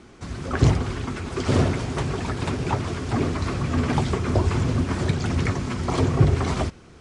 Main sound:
ship or boat